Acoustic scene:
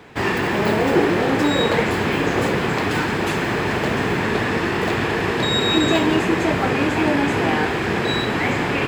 subway station